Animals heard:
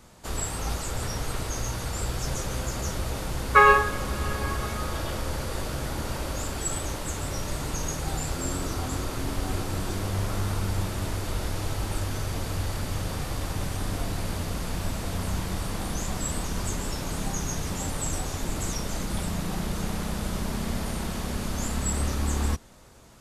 Chestnut-capped Brushfinch